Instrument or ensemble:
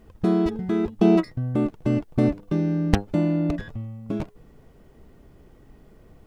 acoustic guitar